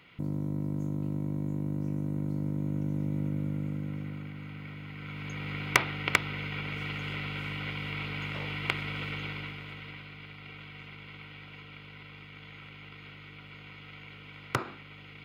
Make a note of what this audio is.
humming noise and other noises made by my vintage Telefunken valve radio.